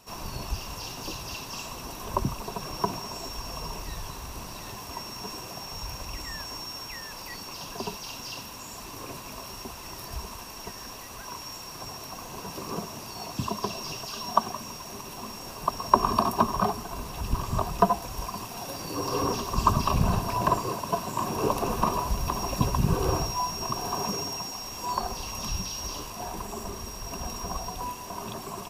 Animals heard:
African Emerald Cuckoo, Cinnamon Bracken-Warbler